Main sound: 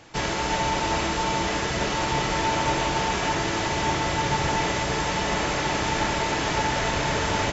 fan